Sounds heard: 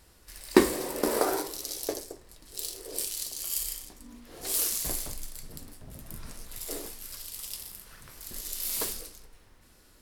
rattle (instrument), percussion, musical instrument, music